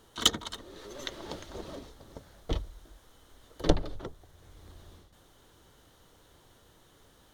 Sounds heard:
car, motor vehicle (road), vehicle